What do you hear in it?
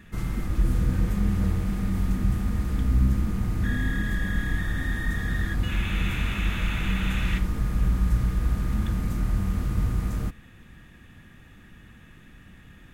Faksi, vastaanotto / Fax, receiving a text message (Canon)
Faksilla vastaanotetaan viesti, tekstiviesti. (Canon).
Paikka/Place: Suomi / Finland / Nummela
Aika/Date: 21.10.1991
Field-recording, Communications, Facsimile, Telecommunications, Tehosteet, Finnish-Broadcasting-Company, Yleisradio, Suomi, Faksi, Tietoliikenne, Soundfx, Yle, Finland, Fax